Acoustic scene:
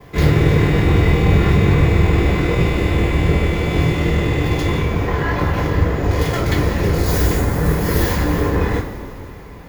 residential area